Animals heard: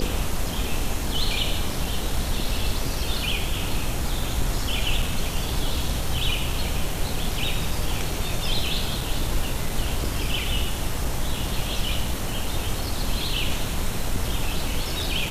Black-throated Blue Warbler, Red-eyed Vireo